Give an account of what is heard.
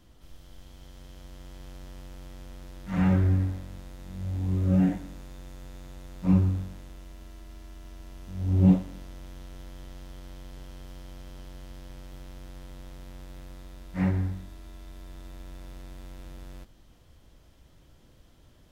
An emulation of a light saber from the movie Star Wars. Made by timestretching and reversing several cello samples. The background hum is a low pitched square wave generated by the 3xOsc in FL Studio. At the beginning, the lightsaber is switched on. That sound was made by lightly clicking two drumsticks together. I will upload that sample soon.